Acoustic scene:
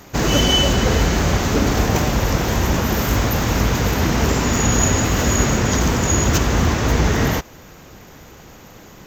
street